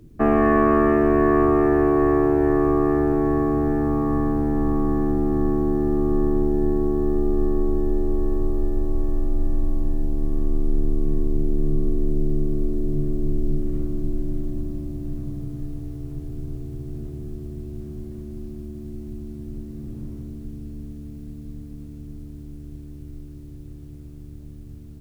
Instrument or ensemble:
grand piano